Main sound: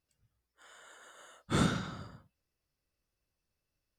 sigh